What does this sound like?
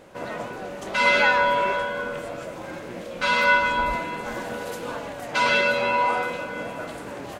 A walk around Monterosso, Cinque Terre, Italy. 2015-04-07.
Recorded with a Zoom H6, XY mic @ 90º setting.
- joaquin etchegoyen
bay, bell, cinque-terre, crowd, italy, monterosso, people, sea, tourists, water